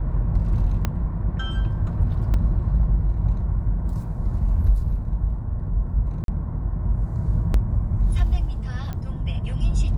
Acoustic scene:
car